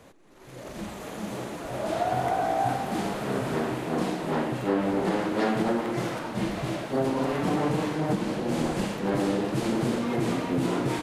130615-brass band chiado 01
a brass band plays live for free
brass, chiado, portugal, band, lisboa